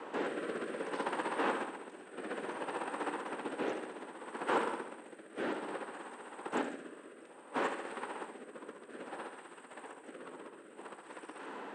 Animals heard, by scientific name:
Tettigonia viridissima